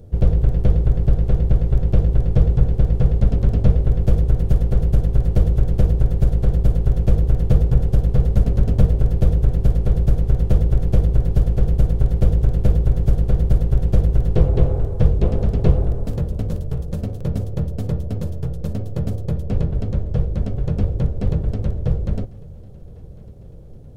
Music made 100% on LMMS Studio. Instruments: Tom, bassdrum acoustic, hit and brushes.